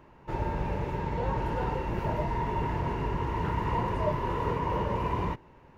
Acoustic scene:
subway